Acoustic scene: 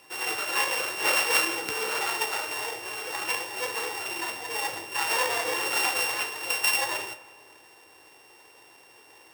restaurant